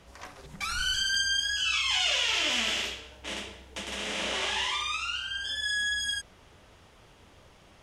squeaky (toilet) door. Olympus LS10 internals. Recorded in Centro Andaluz de Arte Contemporaneo, Seville (Spain)
field-recording, mystery, rusty